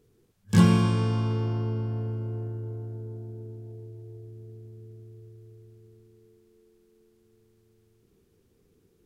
Yamaha acoustic guitar strum with medium metal pick. Barely processed in Cool Edit 96. First batch of A chords. Filename indicates chord.
augmented, a, yamaha, acoustic, guitar, chord